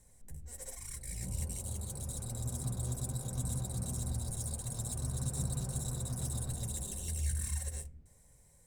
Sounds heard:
squeak